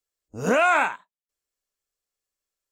Swing grunt
The sound of a warrior or soldier grunting to put effort into a powerful sword or axe swing. Something like that.
garble, gargle, growl, viking